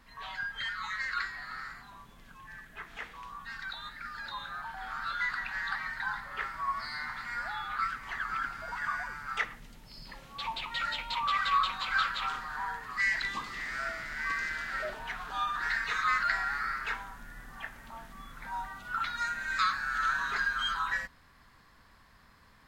TB2 track 03a
This recording was done March 10th, 2009, on Sherman Island, California. Playback is at half-speed.
blackbirds, california, sherman-island